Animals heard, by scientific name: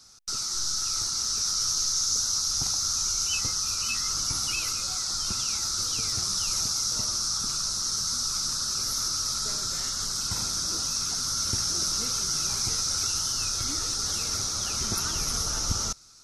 Magicicada cassini